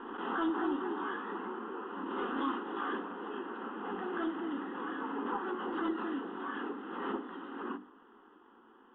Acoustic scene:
bus